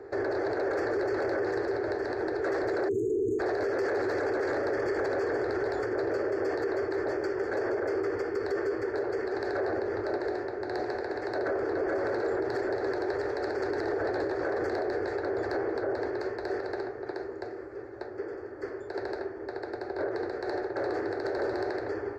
GGB 0412 Construction Sign N
Contact mic recording of a construction warning sign mounted to chain link fence on the Golden Gate Bridge in San Francisco, CA, USA near the northeast pedestrian approach, Marin County side. Recorded August 20, 2020 using a Tascam DR-100 Mk3 recorder with Schertler DYN-E-SET wired mic attached to the cable with putty. Normalized after session.
construction-sign, Golden-Gate-Bridge, contact-mic, contact-microphone, Schertler, Marin-County, San-Francisco, contact, field-recording, bridge, Tascam, mic, metal, wikiGong, DR-100-Mk3, DYN-E-SET, construction, steel, sign